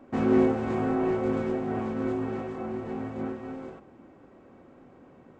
An acoustic guitar chord recorded through a set of guitar plugins for extra FUN!
This one is Am6.
ambient, electric